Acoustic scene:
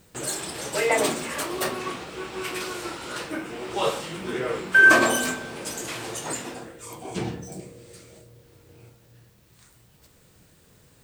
elevator